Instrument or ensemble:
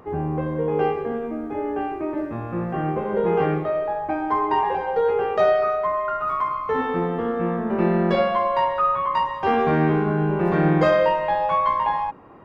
solo piano